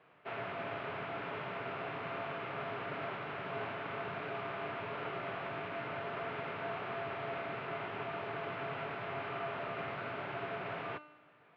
Ventillation ambience from Lillehammer Norway